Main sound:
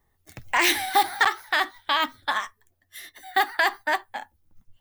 laughter